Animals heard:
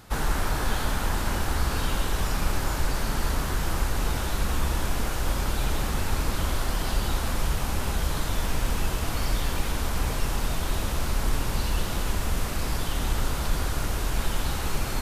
Blackburnian Warbler, Red-eyed Vireo